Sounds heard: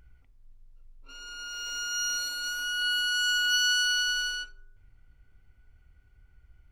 bowed string instrument, musical instrument, music